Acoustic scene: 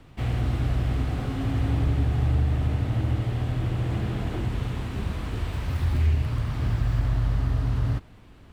bus